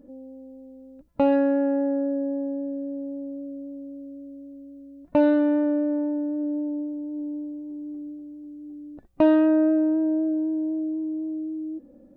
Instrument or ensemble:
electric guitar